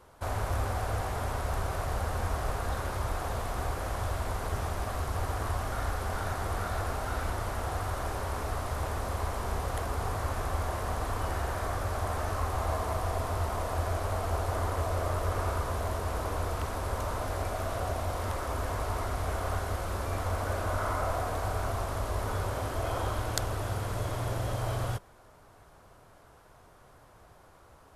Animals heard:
Blue Jay